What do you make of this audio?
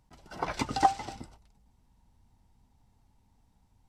Falling logs in a woodshed 01
Falling logs in a woodshed
Recorded with digital recorder and processed with Audacity